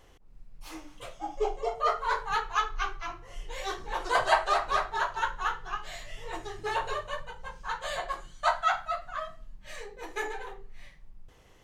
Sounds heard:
laughter, human voice